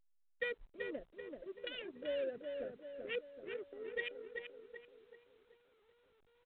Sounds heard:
female speech and woman speaking, yell, speech, human voice, shout